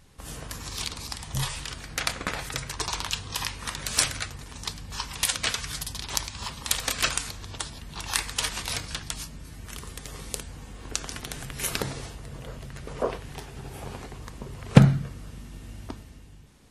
Turning the pages of the book Ezra in the bible (dutch translation) the church has given my father in 1942. A few years later my father lost his religion. I haven't found it yet.
paper, book, turning-pages